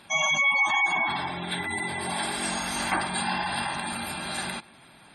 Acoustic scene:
subway